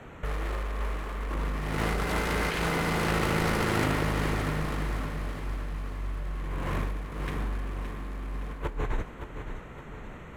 motor car
The sound of a engine starting.
campus-upf, car, engine, UPF-CS13